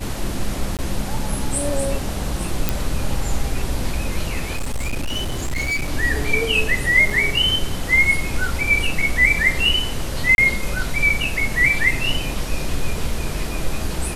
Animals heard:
Yellow-backed Oriole